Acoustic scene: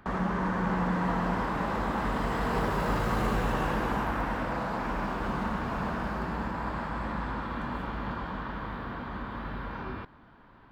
street